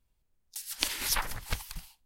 Page Turn - 7
Turning a page of a book